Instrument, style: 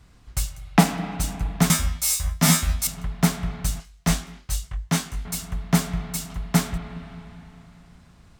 drum kit, rock